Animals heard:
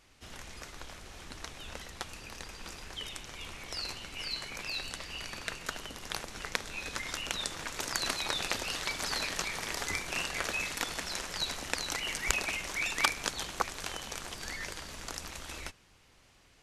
Apapane, Red-billed Leiothrix, Warbling White-eye